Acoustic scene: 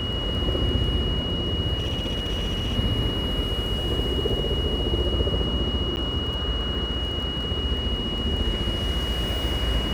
street